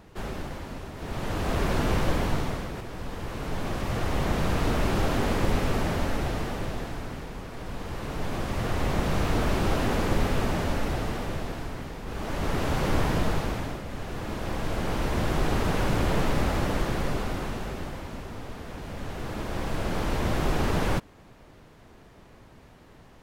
Agua olas audacity
Sound generated by the audacity software imitating the waves of the sea
scl-upf13, surf, water, audacity, waves